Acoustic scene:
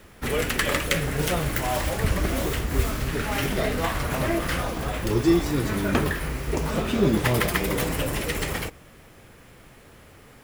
crowded indoor